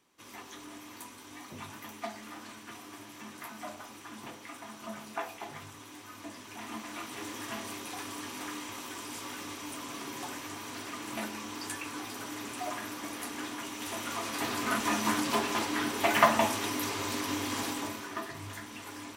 A broken flush in a Bathroom
date: 2009, 24th Dec.
time: 09:00 PM
place: indoor, my house (Palermo, Italy)
description: continuous and constant sound of a broken flush in my house
indoor, bathroom, broken-flush, flush